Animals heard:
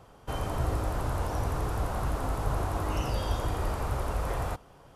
Wood Thrush